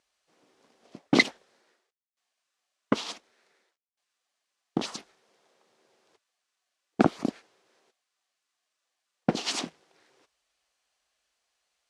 child footsteps (Foley) wearing sneakers and walking on wood.
KM201-> ULN-2.